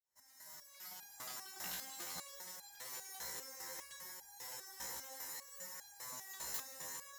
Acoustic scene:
restroom